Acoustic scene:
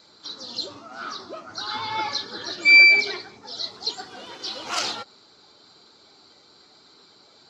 residential area